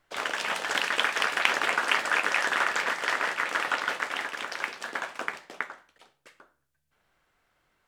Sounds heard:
applause, crowd, human group actions